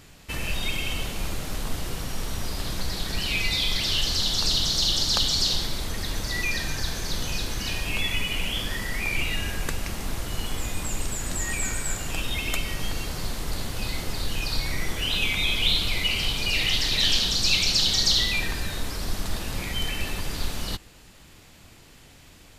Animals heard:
Black-and-white Warbler, Black-throated Blue Warbler, Black-throated Green Warbler, Ovenbird, Rose-breasted Grosbeak, Scarlet Tanager, Wood Thrush